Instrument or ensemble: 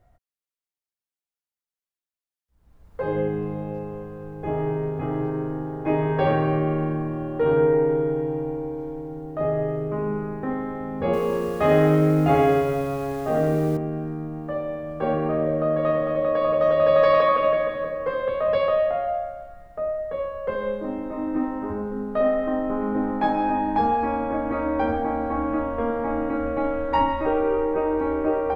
solo piano